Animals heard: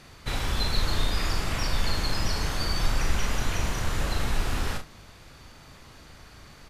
Winter Wren